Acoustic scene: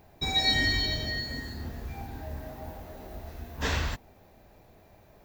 elevator